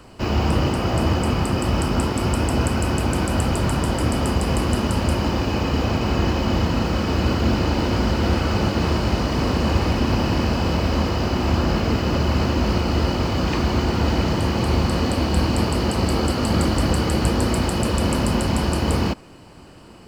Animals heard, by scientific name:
Microcentrum rhombifolium